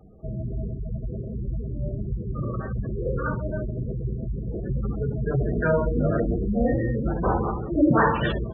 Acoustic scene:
elevator